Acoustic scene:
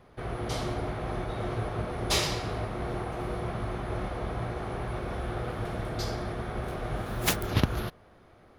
elevator